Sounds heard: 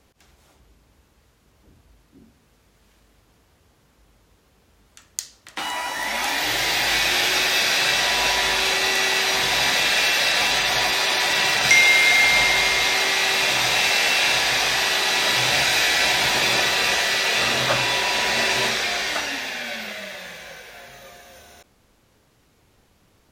phone ringing, vacuum cleaner